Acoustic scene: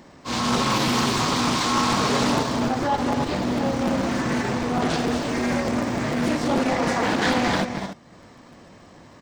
cafe